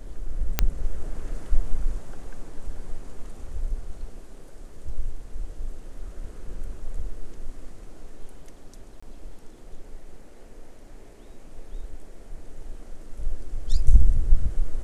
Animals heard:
Hawaii Amakihi